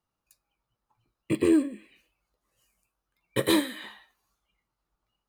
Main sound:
throat clearing